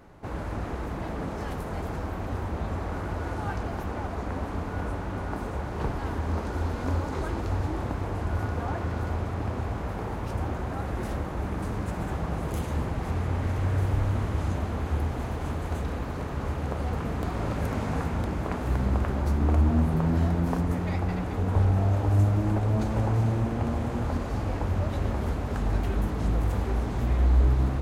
Moscow, summer. Traffic on Prospect Mira, near subway entrance, pedestrians entering subway station. Mic facing subway entrance.
Nevaton MK47 and Sound Devices 744t.